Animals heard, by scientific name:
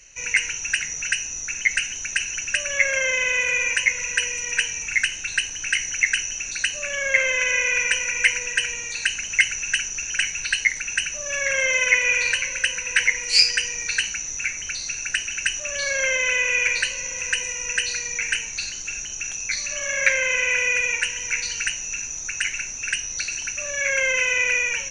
Dendropsophus minutus, Dendropsophus nanus, Leptodactylus podicipinus, Physalaemus albonotatus, Pithecopus azureus